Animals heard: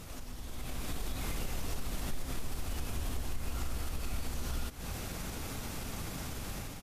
American Crow